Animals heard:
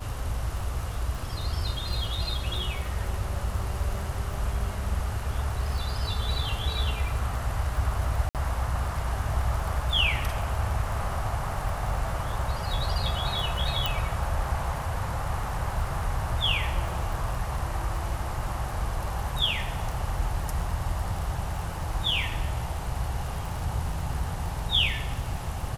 Veery